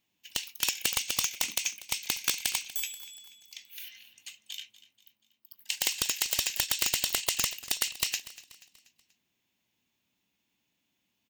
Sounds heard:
typing, domestic sounds and home sounds